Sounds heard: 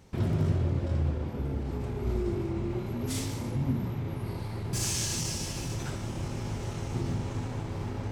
bus, engine, motor vehicle (road), vehicle